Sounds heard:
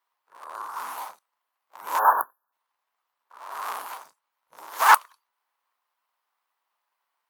zipper (clothing), domestic sounds and home sounds